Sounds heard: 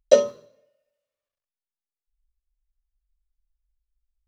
cowbell, bell